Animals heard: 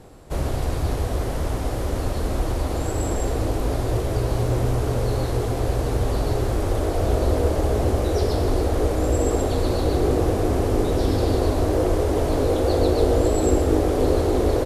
American Goldfinch, Cedar Waxwing